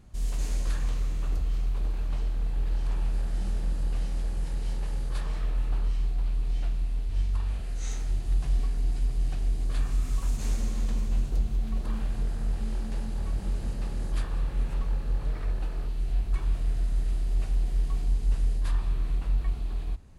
Inside the machine 1
A complex ambiance to illustrate the inside of a steampunk ship.
Factory, Mechanical, Steampunk